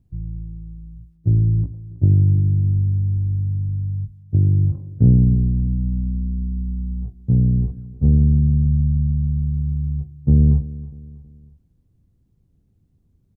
Dark loops 050 bass wet version 1 80 bpm
loop, 80, bpm, loops, bass, piano, dark, 80bpm